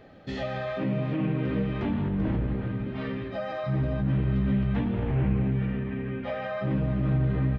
Original String loop. BPM 82